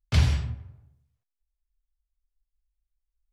Industrial kick made by combining four heavily processed samples of household items